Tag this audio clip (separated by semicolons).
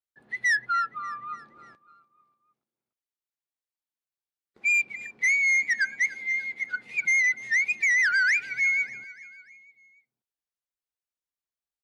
Water; Animals; Field-Recording